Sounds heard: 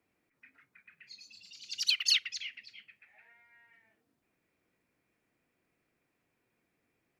bird, wild animals, animal